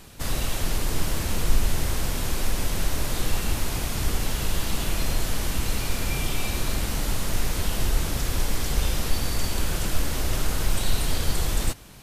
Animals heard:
Black-throated Green Warbler, Eastern Wood pewee, Tufted Titmouse